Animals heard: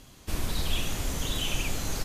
Black-and-white Warbler, Black-throated Blue Warbler, Red-eyed Vireo